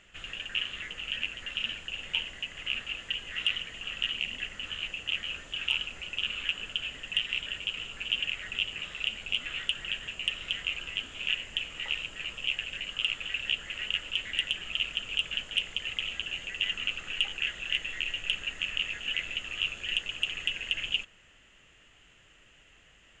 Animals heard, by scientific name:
Boana bischoffi, Boana faber, Sphaenorhynchus surdus